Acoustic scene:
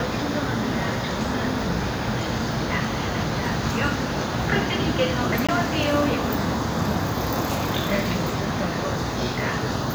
park